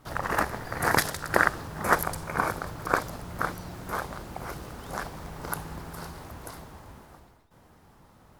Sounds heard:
walk and footsteps